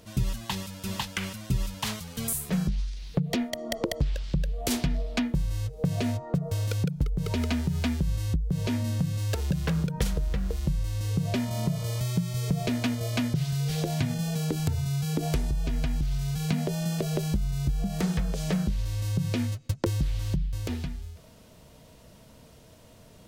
Lost Moon's -=- A Variables Variable
2013, 8bit, blix, chip, cosmic, laboratory-toy-toons, nintendo-sounding